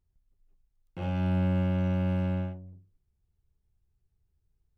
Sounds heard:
bowed string instrument, musical instrument, music